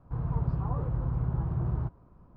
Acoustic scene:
street